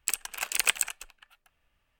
A burst of fast touch typing on a computer keyboard with mechanical keys
button, click, computer, key, keyboard, keypress, press